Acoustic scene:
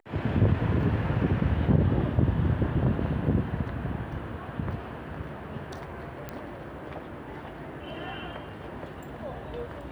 street